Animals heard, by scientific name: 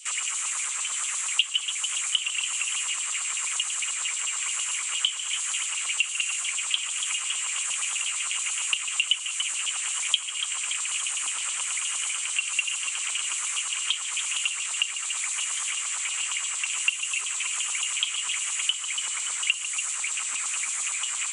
Leptodactylus latrans, Sphaenorhynchus surdus